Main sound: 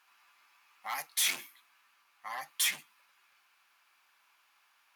sneeze